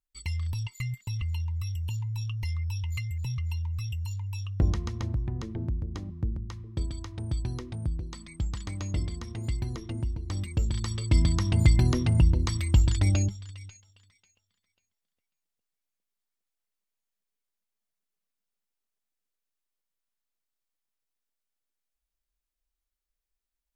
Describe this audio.
Exp MentalShort
Created using Garageband. Mixed up with various instruments.
Short, Experimental, Ambient